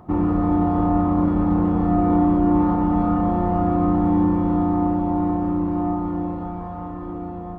A longish drone with increasing noise and distortion. Well you love 'em or you hate 'em. Part of my Strange and Sci-fi 2 pack which aims to provide sounds for use as backgrounds to music, film, animation, or even games.
ambience, atmosphere, cinematic, dark, distortion, drone, electro, electronic, music, noise, processed, synth